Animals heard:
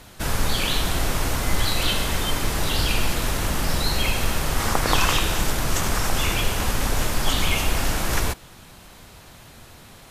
Hermit Thrush, Red-eyed Vireo